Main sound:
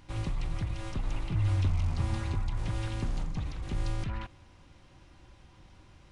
singing